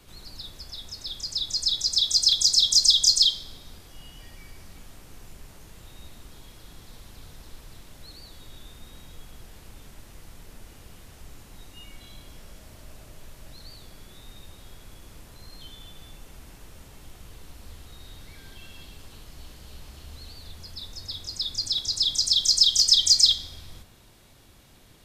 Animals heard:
Black-capped Chickadee, Eastern Wood pewee, Ovenbird, Wood Thrush